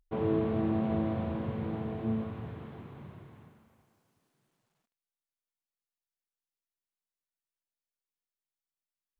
lonely-dance-riff2
movie, cinematic, sad, dane, lonely, film